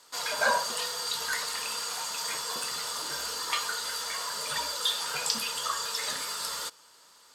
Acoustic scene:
restroom